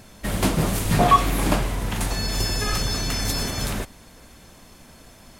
ambiance sonore magasin près de la caisse
sound in a market en spain with people, sound of bottle, money, sound machines, walking people.